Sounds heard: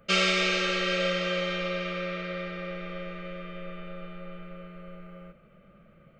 gong, percussion, musical instrument, music